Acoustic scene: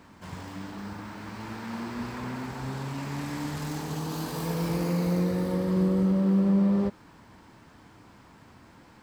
street